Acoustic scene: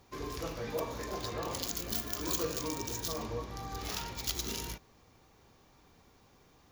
restaurant